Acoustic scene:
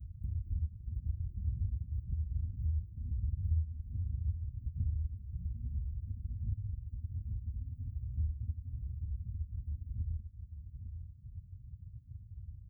subway